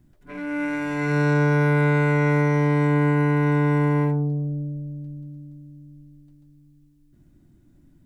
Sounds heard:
bowed string instrument, musical instrument, music